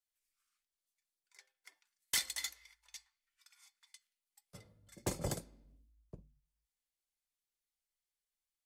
Pretty much what the file name says. Can't remember exactly what made the sound, or what I recorded it with. I think it was the hinge on a metal door.